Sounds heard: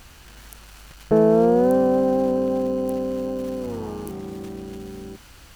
guitar, plucked string instrument, musical instrument, music